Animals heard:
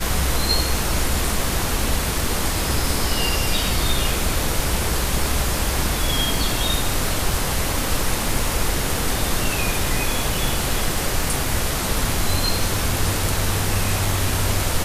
Hermit Thrush, Orange-crowned Warbler